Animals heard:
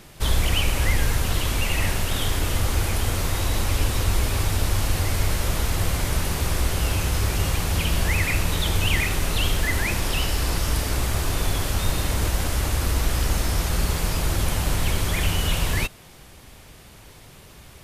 Black-headed Grosbeak